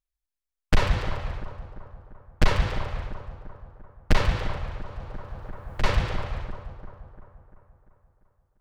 A mono simulation of 8 sequential mine blasts created in response to a request by metalmelter.
mining, blast, mine, blasts, mono